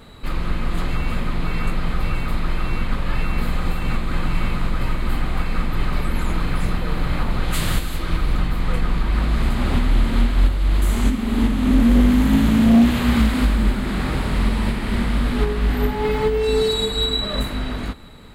Moorgate - Bus arriving at stop